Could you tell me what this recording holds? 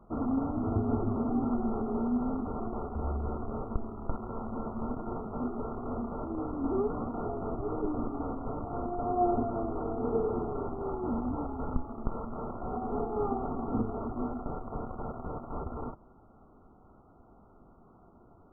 recreating a radio reception sound with alien female voices modulations
exomusicology
"Though musicology is defined as "the historical and scientific study of music," the term is typically applied only to the study of music from the European classical tradition. "Ethnomusicology" is used to describe the study of nonwestern musical traditions and to the comparative study of different musical cultures. The more general term exomusicology (from the greek prefix exo, meaning 'external to' or 'outside of') is more appropriate to the study of nonhuman musical traditions, much as exobiology refers to the study of non-Earth life forms, and exolinguistics to the study of alien languages"
(Sethares)
electronic algorithmic sonic objects
alien-female, exomusicology, radio, rdioastronomy, sonic-objetc